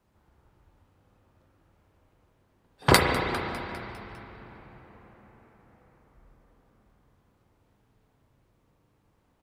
Old door lock in the Noirlac Abbey, Bruere Allichamps, France. Lots of natural reverb, echo, delay and acoustics.
Acoustics, Delay, Echo, France, Lock, Noirlac-Abbey, Reverb, Thalamus-Lab